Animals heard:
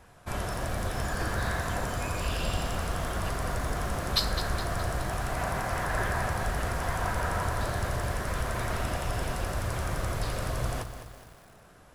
Red-winged Blackbird